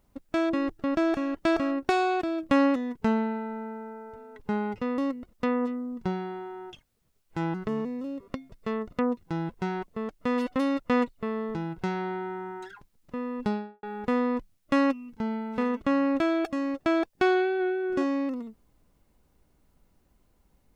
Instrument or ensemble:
acoustic guitar